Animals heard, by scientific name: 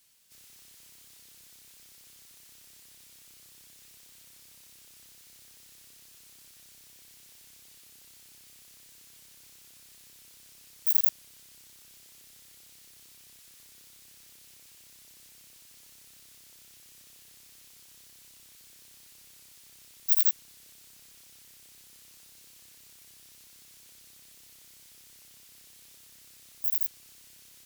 Poecilimon chopardi